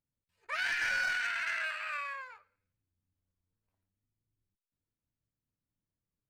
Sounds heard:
screaming, human voice